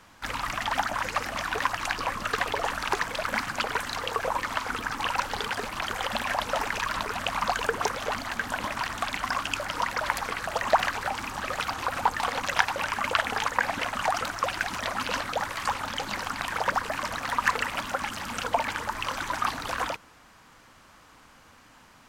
babling from a small water stream. Recorded at the tiny village of Peñalba de Santiago ( León province, NW Spain) using two Primo EM172 capsules, FEL Microphone Amplifier BMA2, PCM-M10 recorder